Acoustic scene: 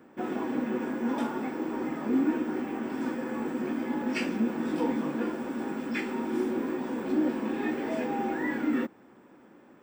park